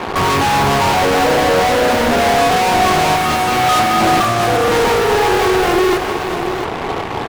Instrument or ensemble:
solo piano